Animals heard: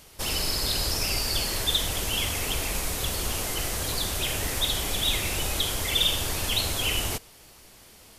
Black-headed Grosbeak, Orange-crowned Warbler